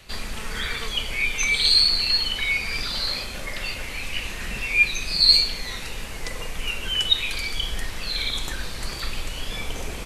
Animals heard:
Apapane, Omao